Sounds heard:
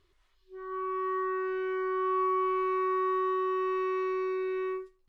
wind instrument and woodwind instrument, musical instrument, music